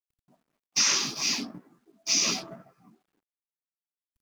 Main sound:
sniff